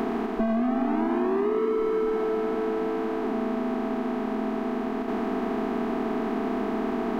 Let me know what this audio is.
A synth sound with a rising pitch.
digital, synth, pitch, rise